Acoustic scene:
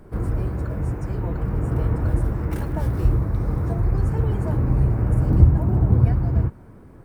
car